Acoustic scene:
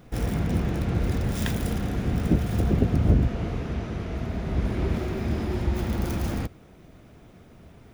subway